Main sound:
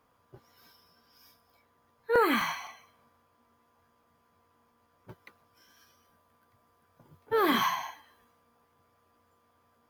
sigh